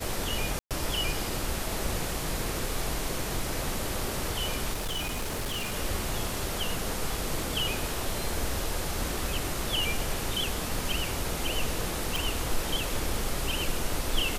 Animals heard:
American Robin